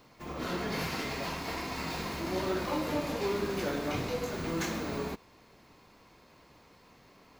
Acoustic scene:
crowded indoor